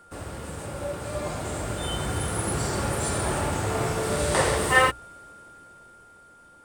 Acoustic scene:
subway station